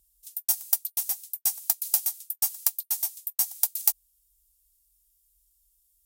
track12 nokick
part of kicks set